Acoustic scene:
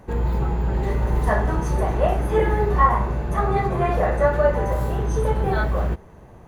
subway